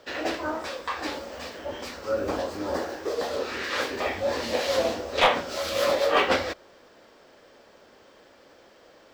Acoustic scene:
restroom